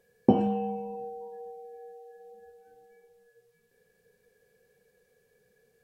These are sounds made by hitting gas bottles (Helium, Nitrous Oxide, Oxygen etc) in a Hospital in Kent, England.
bottle, gas, gong, hospital, metal, percussion